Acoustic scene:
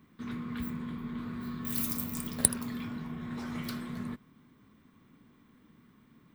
restroom